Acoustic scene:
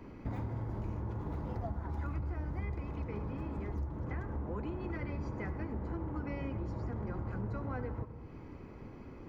car